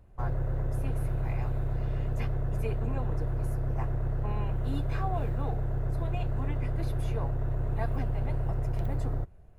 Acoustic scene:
car